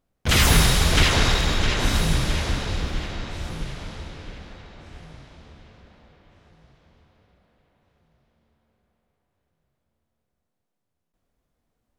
A bright explosion with echo.